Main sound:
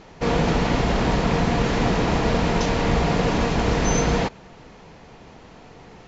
fan